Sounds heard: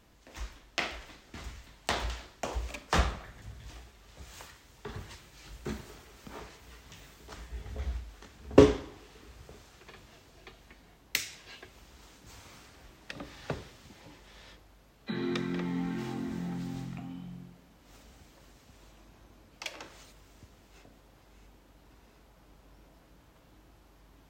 footsteps, light switch